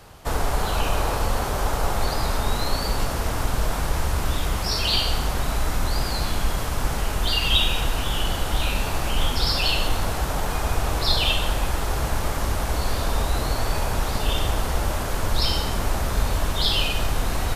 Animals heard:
Eastern Wood pewee, Red-eyed Vireo, Scarlet Tanager